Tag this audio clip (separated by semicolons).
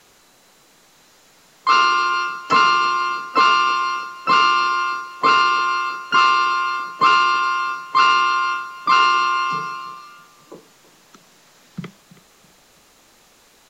classic; ear-pearcing; piano; scary